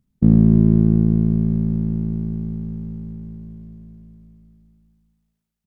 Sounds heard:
bass guitar, guitar, plucked string instrument, musical instrument, music